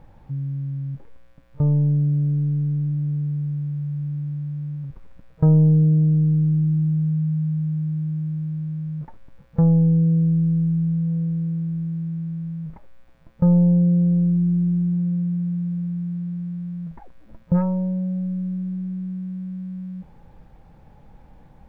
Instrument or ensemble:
electric guitar